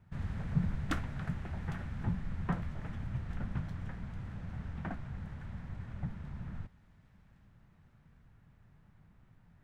ohio storm
A short and strong thunderstorm passed over where I was staying. I stood on the porch and recorded it. The banging you hear is from large nuts falling on the roof from the wind.Recorded with the Zoom H4 on-board mics.
stereo, field-recording, rain, thunder, bang, wind, storm, geotagged, h4